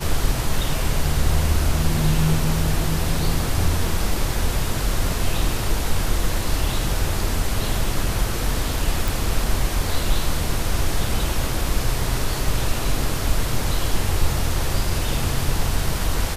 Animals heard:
Red-eyed Vireo